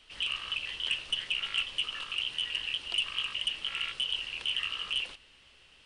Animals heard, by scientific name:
Scinax perereca, Sphaenorhynchus surdus